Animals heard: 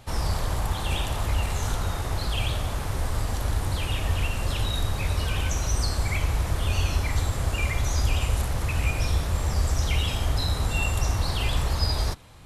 Gray Catbird, Red-eyed Vireo